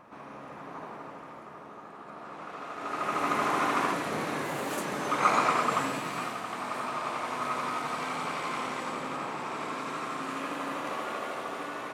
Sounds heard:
truck, motor vehicle (road), vehicle